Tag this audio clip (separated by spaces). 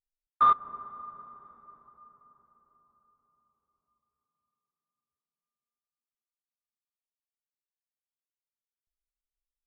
aquatic fx high processed sonar submarine under-water water